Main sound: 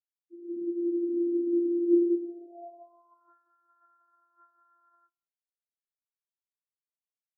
valve